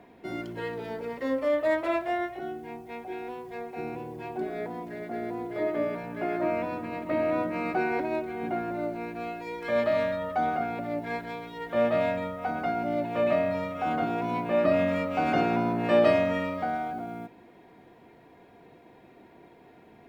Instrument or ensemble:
accompanied violin